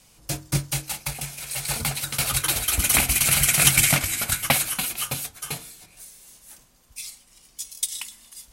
Brush hits on metal object
brush, taps, variable, random, scrapes, hits, objects, thumps